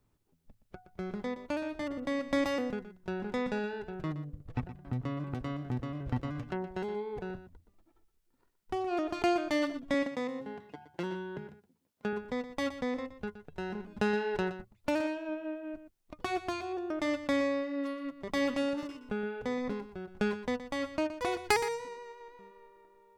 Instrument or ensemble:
acoustic guitar